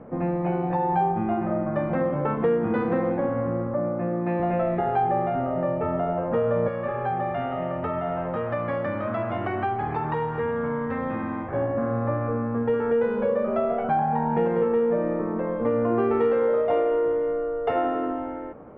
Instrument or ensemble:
solo piano